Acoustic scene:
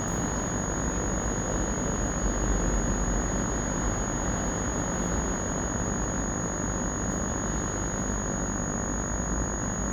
residential area